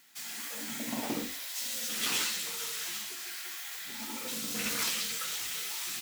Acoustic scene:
restroom